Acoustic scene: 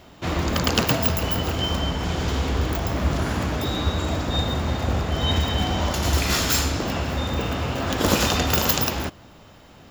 subway station